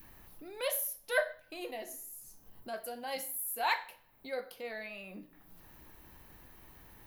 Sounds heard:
female speech and woman speaking, yell, speech, human voice, shout